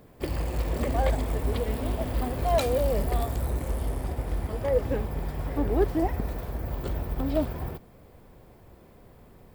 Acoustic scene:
park